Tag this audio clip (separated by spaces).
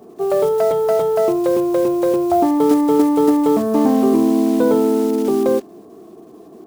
stuff cut hiphop